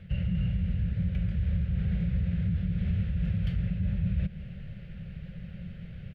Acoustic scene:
subway